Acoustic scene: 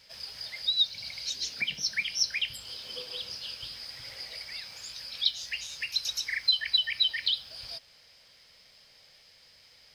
park